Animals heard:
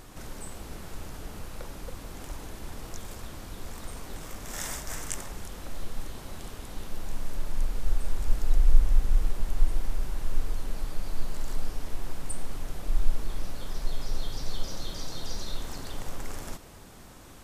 Black-throated Blue Warbler, Ovenbird